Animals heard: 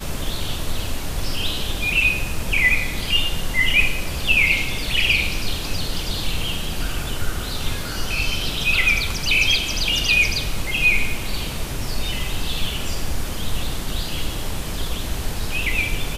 American Crow, American Robin, Ovenbird, Red-eyed Vireo